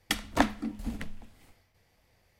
kitchen drum percussion jar tap sound hit
drum, hit, jar, kitchen, percussion, sound, tap